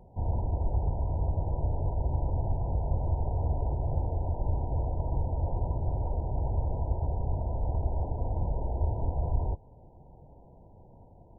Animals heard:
Ovenbird